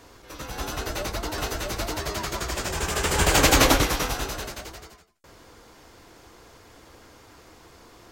Remixed this with a few effects to get a sound needed for a game.